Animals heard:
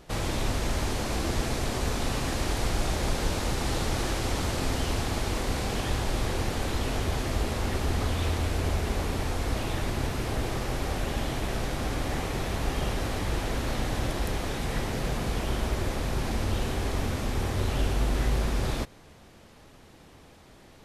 Red-eyed Vireo